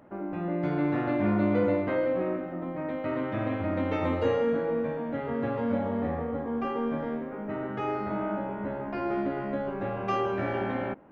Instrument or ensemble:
solo piano